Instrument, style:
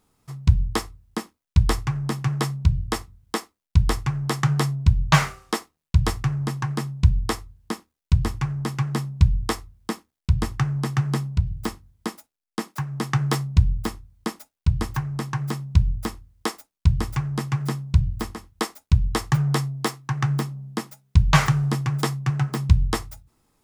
drum kit, afrocuban